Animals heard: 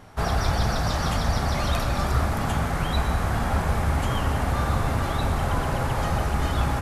Canada Goose, Swamp Sparrow, unidentified bird